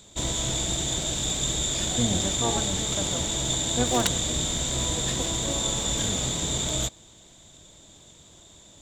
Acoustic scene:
cafe